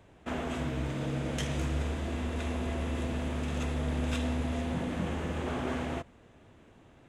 I passed by this road construction site. A bulldozer maneuvering and lots of metal, concrete and other stuff gets thrown around while men are putting new curb stones in place. Put on your hard hat. Recorded with a BP 4025 microphone on a Nagra PII+ recorder.
bulldozer, city, construction, field-recording, industrial, machine, machinery, men-working, noise, road